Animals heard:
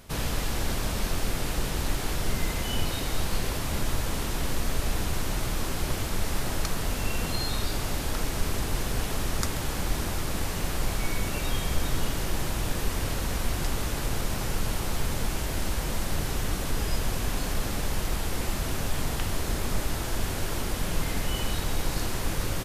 Hermit Thrush